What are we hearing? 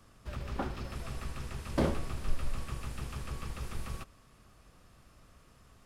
Construction workers outside the TBM [ Tunnel boring machine ] carring stones to a dumper truck.
No windshield used because I was protected by a ledge.